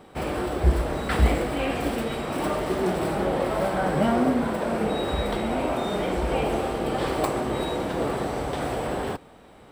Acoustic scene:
subway station